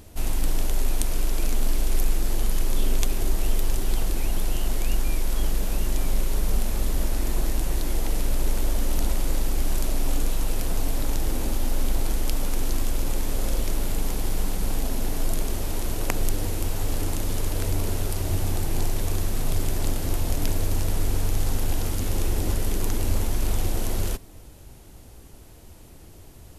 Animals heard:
Red-billed Leiothrix